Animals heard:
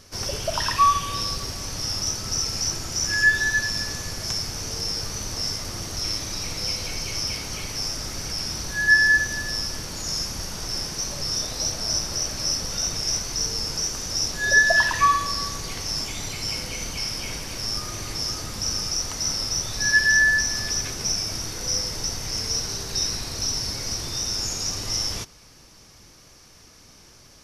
Black-throated Antbird, Piratic Flycatcher, Plumbeous Pigeon, Russet-backed Oropendola, Undulated Tinamou, White-winged Becard